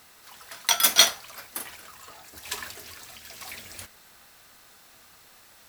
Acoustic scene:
kitchen